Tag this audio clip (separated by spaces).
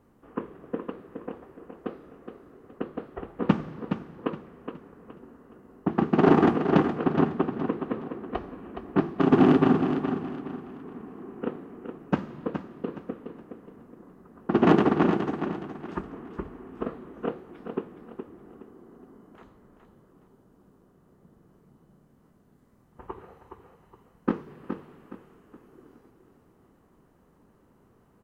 fire-crackers rockets